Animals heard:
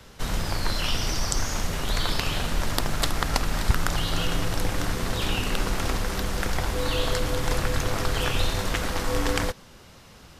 Black-throated Blue Warbler, Red-eyed Vireo